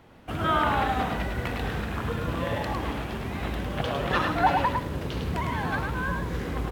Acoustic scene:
park